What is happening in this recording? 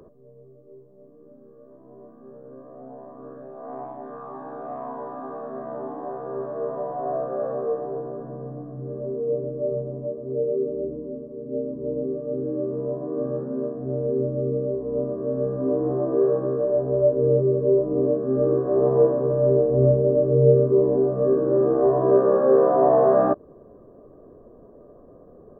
An ideal dark, spooky, athospheric backing track